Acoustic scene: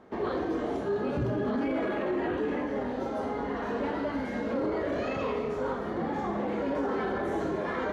crowded indoor